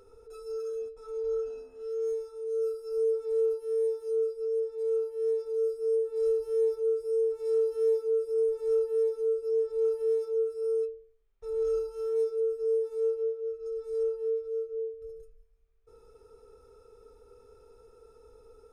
Laargo crecendo
ring, clang, clink, tinkle, violin